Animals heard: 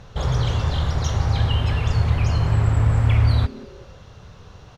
Gray Catbird, Ovenbird